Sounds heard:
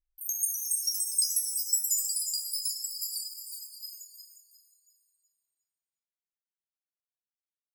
chime, bell